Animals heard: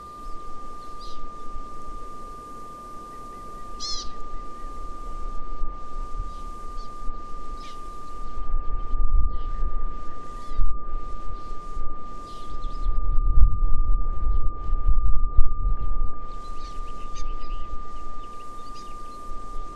Chinese Hwamei, Eurasian Skylark, Hawaii Amakihi